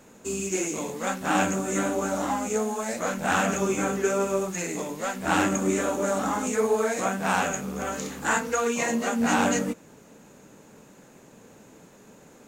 GOLDEN GRAIN Vocals
A collection of samples/loops intended for personal and commercial music production. For use
All compositions where written and performed by
Chris S. Bacon on Home Sick Recordings. Take things, shake things, make things.
Folk, rock, percussion, looping, guitar, drums, acoustic-guitar, drum-beat, beat, vocal-loops, acapella, original-music, indie, loop, synth, Indie-folk, free, samples, melody, loops, bass, voice, whistle, piano, harmony, sounds